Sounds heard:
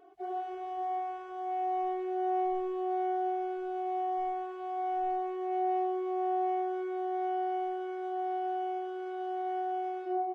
organ, keyboard (musical), musical instrument, music